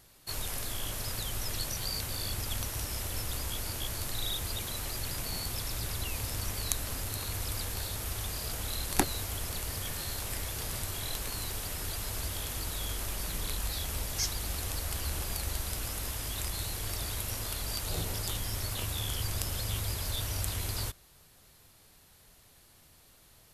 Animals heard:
Eurasian Skylark, Hawaii Amakihi